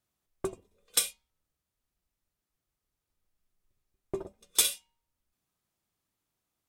Small metal bucket being set down
Setting a small metal bucket down on a surface and letting go of the handle.